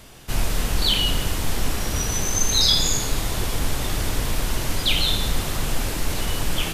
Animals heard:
Black-throated Green Warbler, Blue-headed Vireo, Scarlet Tanager